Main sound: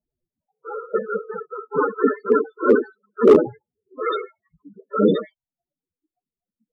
sniff